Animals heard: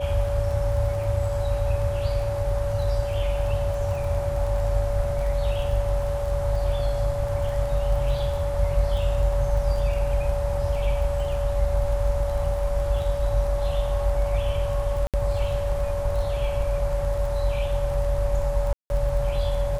Gray Catbird, Red-eyed Vireo